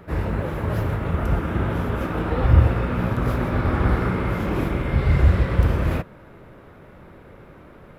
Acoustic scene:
street